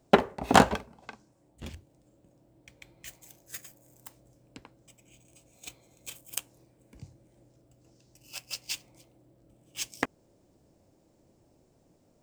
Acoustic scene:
kitchen